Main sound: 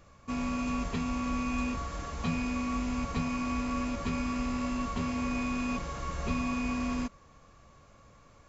slide rail